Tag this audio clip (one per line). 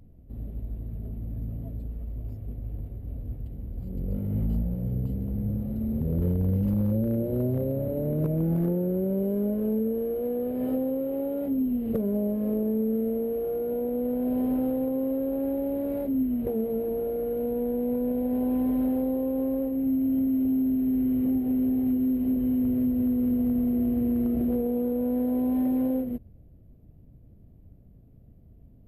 car
drive
driving
engine
gears
motor
race
race-car
racing
shifting